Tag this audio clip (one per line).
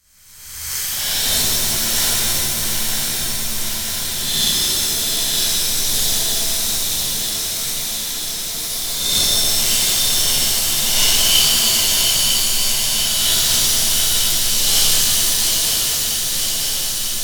toy
clatter
magnetic
clacking